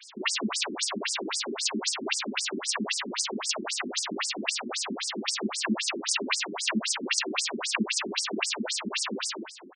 Recorded with Zoom N2 in a Post Service sorting facility. Letter sorting machine.
Machine, Industrial, Ambience, Room, Indoors